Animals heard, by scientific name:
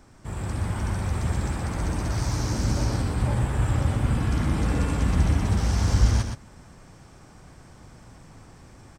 Magicicada cassini